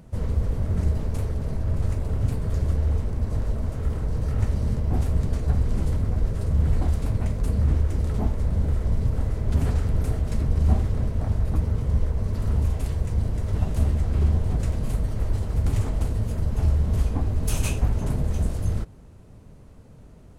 passenger wagon 20130329 1
Sound in the passenger wagon. Railway between Omsk and Novosibirsk. This is velvet track.
Recorded: 29-03-2013.
train, railway, passenger-wagon, trip, wagon, travel, noise, rumble